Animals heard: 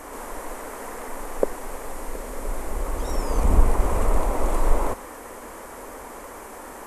Hawaii Amakihi